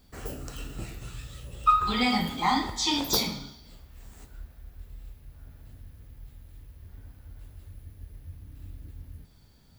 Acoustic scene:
elevator